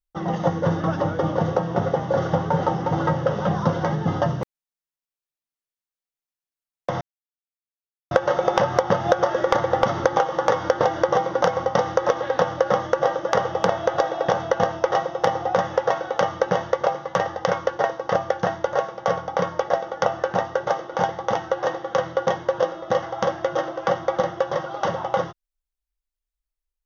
Drummers by huge mound of glowing embers as dancer selects a spot and falls headfirst onto the coals